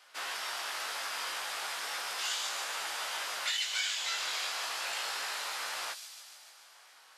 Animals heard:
Crimson-fronted Parakeet